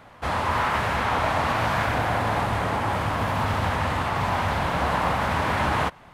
A busy highway on a monday morning, somewhere in The Netherlands.
Standing about 10 metres from the highway.
Traffic going from left to right in the stereo image. You can hear the traffic on the other side of the highway as well, going from right to left.
Recorded with a ZOOM H2N.